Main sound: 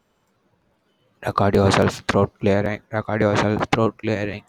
throat clearing